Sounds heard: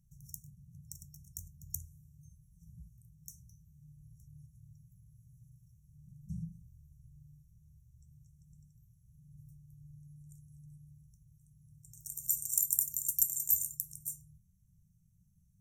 keyboard typing, keychain, phone ringing